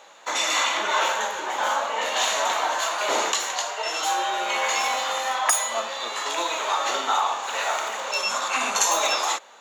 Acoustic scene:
restaurant